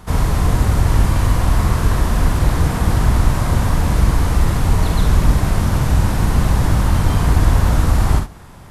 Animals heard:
American Goldfinch